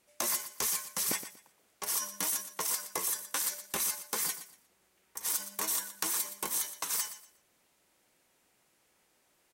scythe sharpening, the hiss in the background is rain old-fashion